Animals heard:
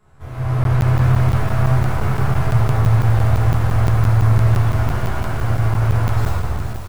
Common Grackle